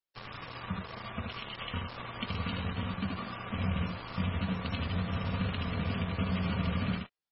WD JD - 7200rpm - FDB
A Western Digital hard drive manufactured in 2005 close up; spin up, writing, spin down. (wd1600jd)
disk, drive, hard, hdd, machine, motor, rattle